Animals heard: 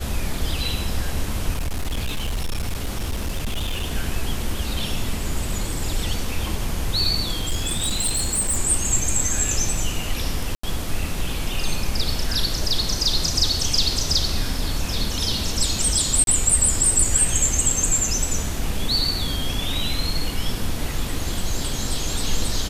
Black-and-white Warbler, Eastern Wood pewee, Ovenbird, Red-eyed Vireo, Rose-breasted Grosbeak